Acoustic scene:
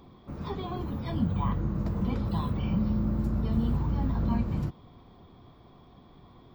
bus